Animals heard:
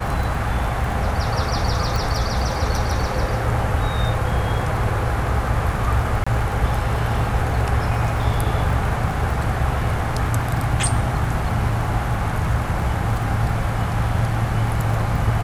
Black-capped Chickadee, Common Grackle, Red-winged Blackbird, Swamp Sparrow